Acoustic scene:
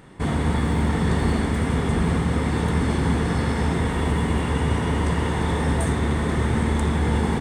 subway